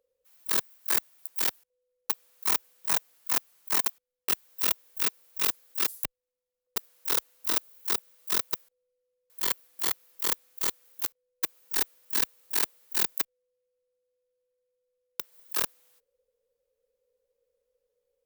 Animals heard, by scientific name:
Rhacocleis baccettii